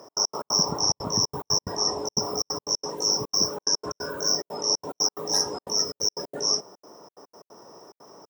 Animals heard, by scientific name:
Eumodicogryllus bordigalensis